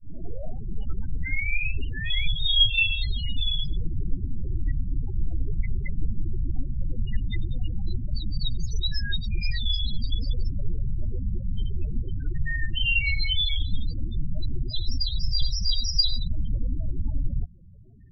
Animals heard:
American Crow, Blue Jay, Hermit Thrush, Indigo Bunting, Ovenbird